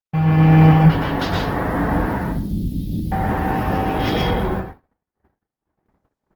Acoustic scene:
street